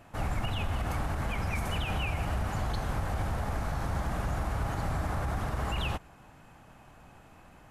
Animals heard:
Baltimore Oriole, Common Grackle